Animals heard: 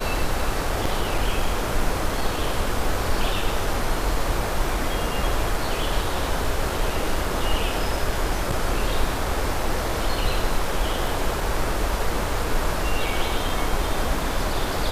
Hermit Thrush, Red-eyed Vireo